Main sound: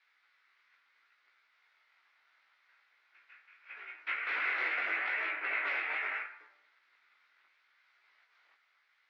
footsteps